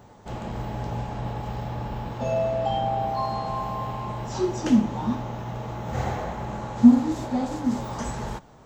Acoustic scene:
elevator